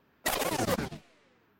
Laser Element Only 2
Laser ripple effect, good for layering with other laser sounds.